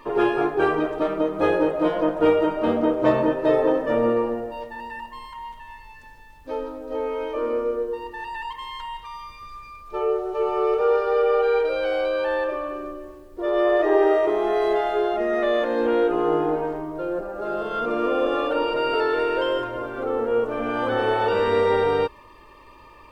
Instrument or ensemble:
wind octet